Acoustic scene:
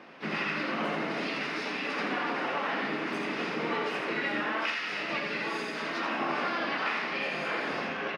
crowded indoor